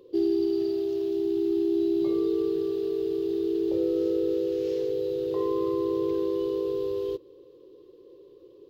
Serene Crystal Singing Bowls
Stereo recording of a crystal bowl session I had given in a park with a few birds chiming in here and there.